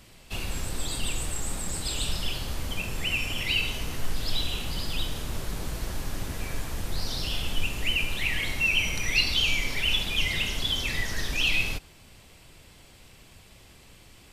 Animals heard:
Black-and-white Warbler, Black-throated Green Warbler, Ovenbird, Red-eyed Vireo, Rose-breasted Grosbeak